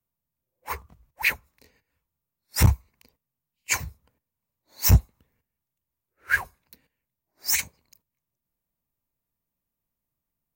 Making swishing swipe type sounds into the mic with my mouth.
mouth, swipes, swish